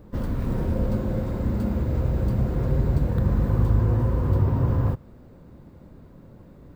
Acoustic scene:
bus